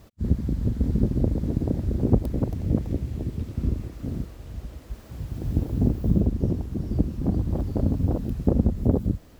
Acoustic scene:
park